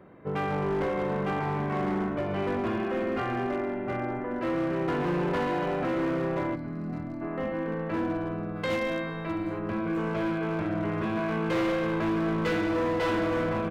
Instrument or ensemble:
solo piano